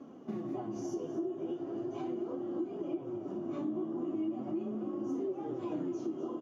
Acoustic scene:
bus